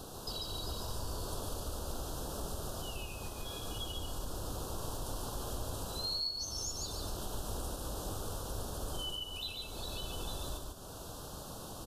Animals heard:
Hermit Thrush